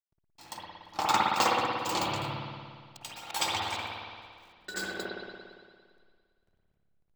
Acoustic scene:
kitchen